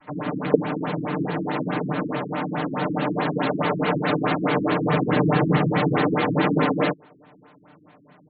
Walking On The Beach 03
Pebbles, Atmosphere, Wales, Water, Crunch, Ocean, Footsteps, Outdoors, Beach, Field-Recording, Ambience, Rocks, Sea, Waves